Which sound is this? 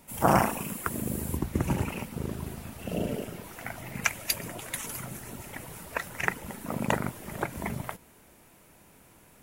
cat-waking-ritual
Senior Totrie cat waking up to owner and cleaning herself
cat, cat-cleaning-self, cat-purring, cat-waking-up, purring